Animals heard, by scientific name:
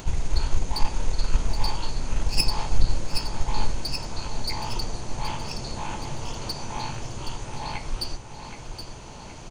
Dendropsophus minutus, Dendropsophus nanus, Pithecopus azureus, Scinax fuscovarius